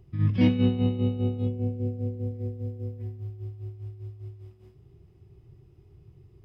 Tremolo and twang guitar #6
A little guitar chord move in Ab minor with tremolo
guitar, minor, tremolo, twang